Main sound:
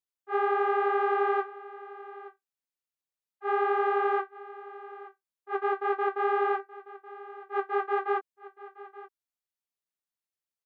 car